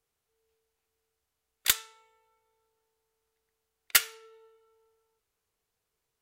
One of my Zapper lightguns, an accessory of the Nintendo Entertainment System. I tried to give a variety of trigger pulls.
Recorded with a CAD GXL2200 microphone.
nintendo, trigger